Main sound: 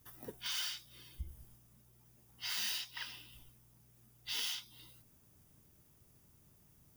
sniff